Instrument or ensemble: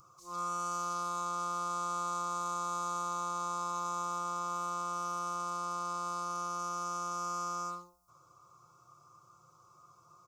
alto saxophone